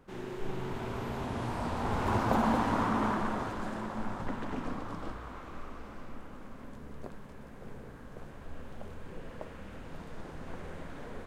Nightly Dutch Traffic with Tire Squeaking 2
Recording of a traffic crossing in the Dutch town Hilversum. Recorded with Rode NT4 Stereo (XY) Mic and the Zoom H4 recorder.
vehicles, stereo, driving, town, recording, place, car, ambience, nightly, engine, city, moped, village, crossing, traffic